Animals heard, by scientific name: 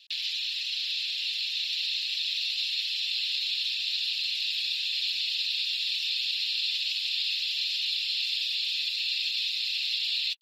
Henicopsaltria eydouxii